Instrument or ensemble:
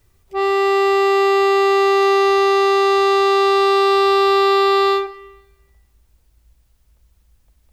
accordion